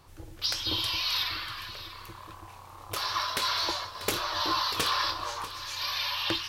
i made this with by swinging a toy lightsaber.